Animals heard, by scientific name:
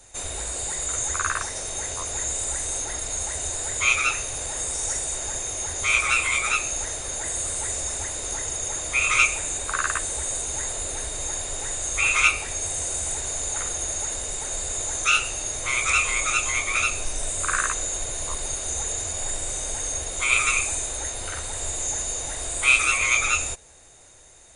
Boana albomarginata, Leptodactylus notoaktites, Phyllomedusa distincta